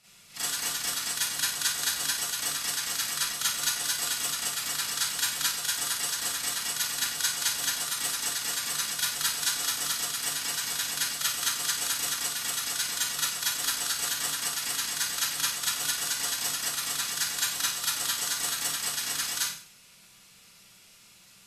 A typewriter rhythm with a strange drone in it, slightly different from other file.